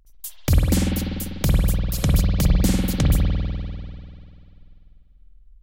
On Rd loop 1
Can be used with On Rd Loop 2 to create a simple but decent drum beat.